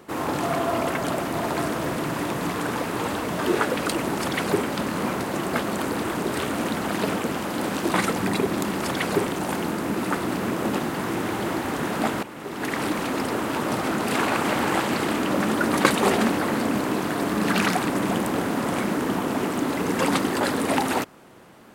Recording of a pier in Vado Ligure (Italy), during a windy night.